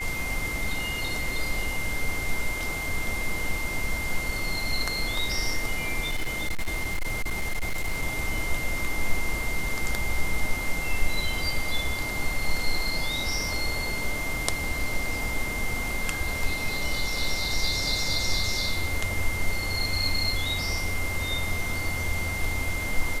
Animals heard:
Black-throated Green Warbler, Hermit Thrush, Ovenbird